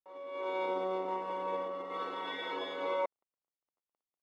me playing a note, badly, on a violin, recorded on an AKG D-65 into an Akai S2000 sampler around 1995